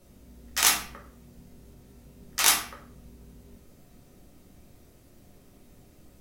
DSLR Sutter
Foley recording of a Canon DSLR, 80D camera.